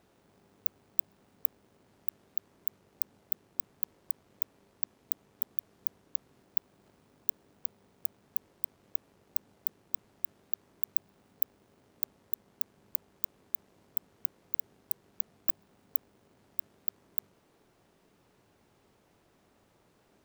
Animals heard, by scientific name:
Cyrtaspis scutata